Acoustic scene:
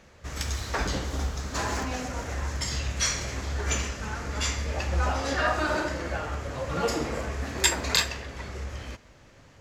crowded indoor